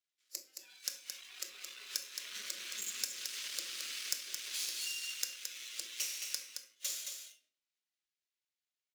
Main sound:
valve